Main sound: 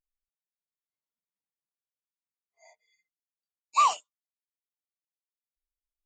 sneeze